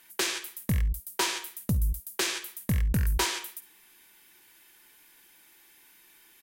2 measures 120bpm 4/4